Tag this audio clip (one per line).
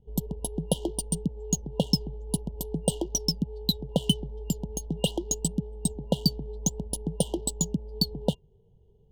rythms
electro
clavia
synth-beat